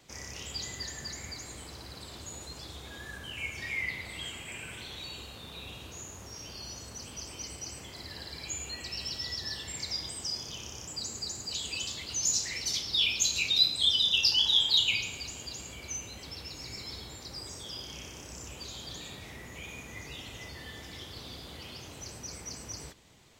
French Forest Springtime
Happy forest at the end of the day.
MixPre-3
2x Oktava MK012
ORTF
Birds, Nature, Peaceful, Field-recording, Forest